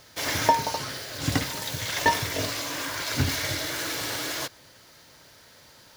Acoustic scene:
kitchen